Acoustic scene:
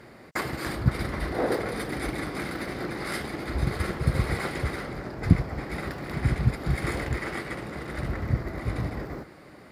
residential area